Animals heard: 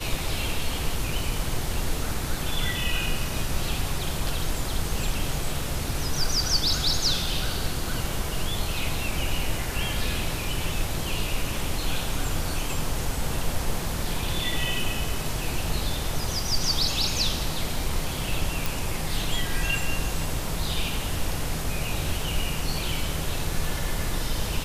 American Crow, American Robin, Blackburnian Warbler, Chestnut-sided Warbler, Ovenbird, Red-eyed Vireo, Rose-breasted Grosbeak, Wood Thrush